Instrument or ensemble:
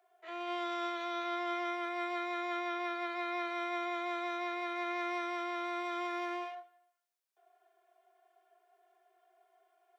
viola